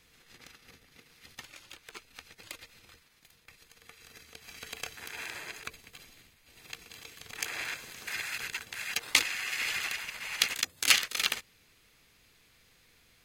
Queneau frot metal 13
prise de son de regle qui frotte